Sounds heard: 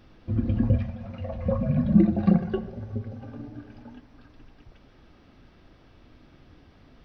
sink (filling or washing), domestic sounds and home sounds